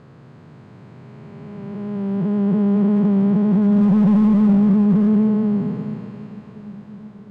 Summer on the Finger Lakes Trail, Upstate New York, 2020
Taken at 8AM on a hot and sunny summer morning. Recorder (Tascam DR 40) was placed in a tree at the edge of a field.
birds, buzzing, countryside, farm, field, field-recording, insects, nature, rural